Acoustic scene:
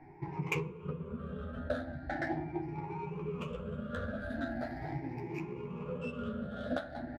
cafe